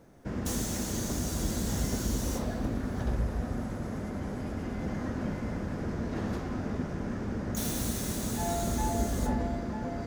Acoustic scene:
subway